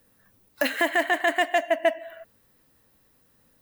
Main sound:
laughter